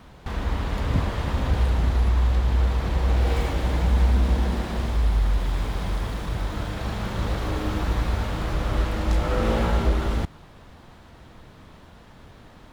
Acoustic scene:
street